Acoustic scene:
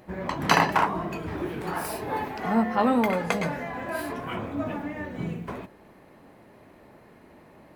crowded indoor